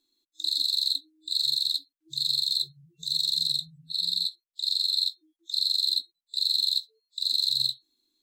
Loop of a cicada, recorded in Australia.
Have a sound request?